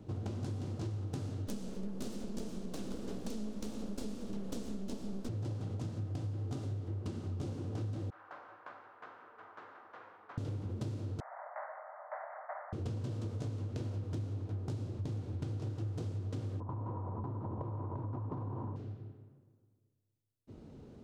Action drums 7.8 (High)
Some 7.8 drums just on a mid tom played with generic sticking.
actions-drums, garbage, high-drums, improvised, percs, percussion, percussive, production-music, rubbish